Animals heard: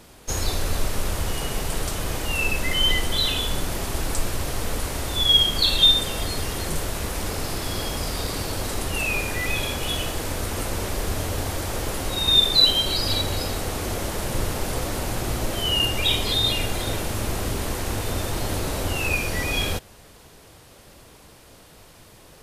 Hermit Thrush, Orange-crowned Warbler